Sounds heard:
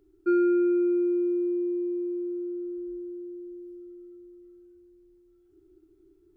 mallet percussion, percussion, musical instrument, music